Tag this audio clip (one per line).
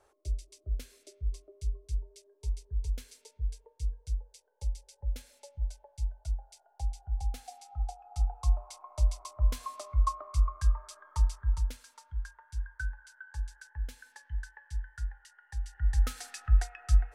drum
funk
hip
hop
hypnotic
kick
liquid
loop